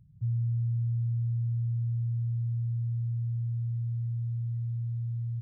Dist Chr Gmin up
E (6th) string 3rd fret, A (5th) string 1st fret, and D (4th) string, open. Up strum.
chords, rhythm-guitar, distorted-guitar, guitar-chords, distortion, rhythm, distorted